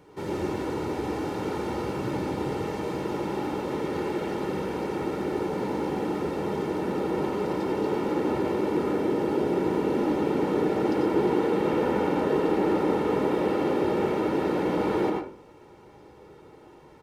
ambience of a mexica navy ship traveling in the ocean at night